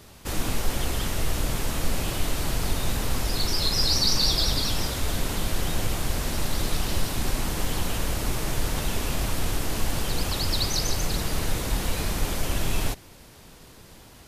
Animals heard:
Rose-breasted Grosbeak, Yellow-rumped Warbler